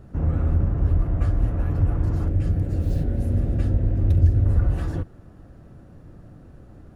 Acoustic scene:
car